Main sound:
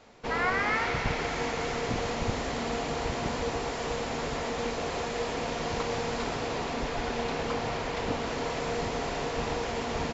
fan